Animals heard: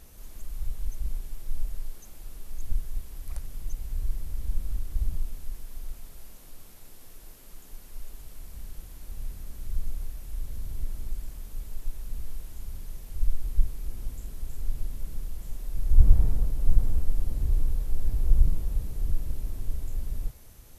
White-crowned Sparrow